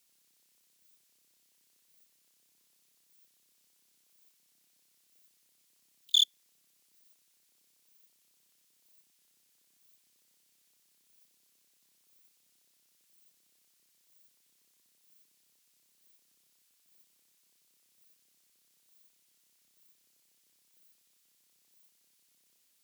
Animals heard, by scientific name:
Eugryllodes pipiens